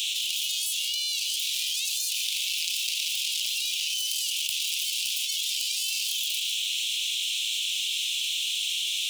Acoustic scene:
park